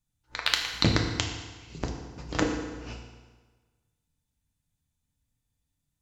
The sounds of bones cracking, and/or breaking.